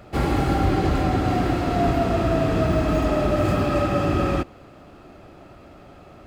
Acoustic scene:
subway